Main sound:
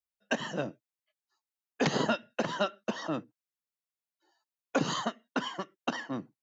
cough